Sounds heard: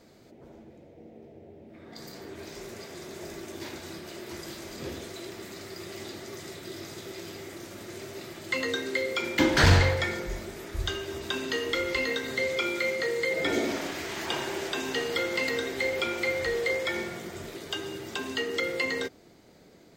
door open close, footsteps, phone ringing, running water, toilet flushing